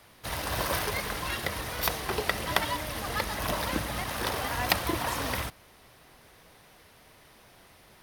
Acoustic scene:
park